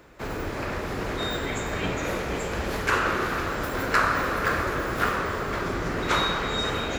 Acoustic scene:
subway station